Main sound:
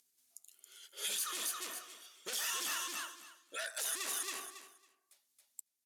sneeze